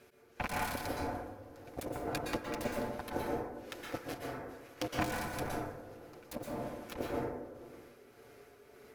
05 Renault duster hand Brake
Sound of Renault Duster handbrake inside car
handbrake, renault, duster